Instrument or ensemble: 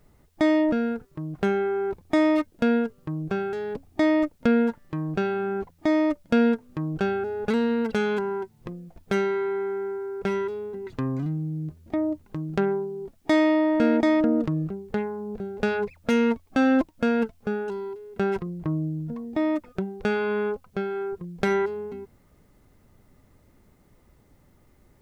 acoustic guitar